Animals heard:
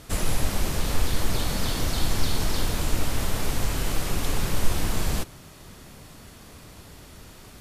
Blackburnian Warbler, Ovenbird